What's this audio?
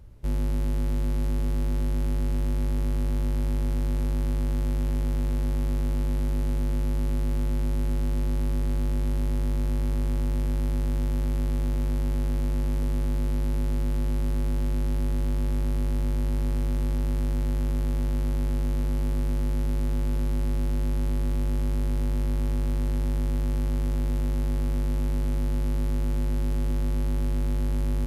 Tascam 246 (Buzz) 2
Induction coil pickup recording of a Tascam 246 four track cassette recorder. Recorded with a Zoom H5 portable recorder and a JrF Induction Coil Pick-up
electronic, experimental, cassette-tape, fx, 4-track, effect, four-track, tascam, soundscape, drone, field-recording, sci-fi, electromagnetic, noise, dark, cassette, abstract, tape-machine, induction-coil